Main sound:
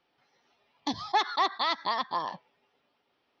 laughter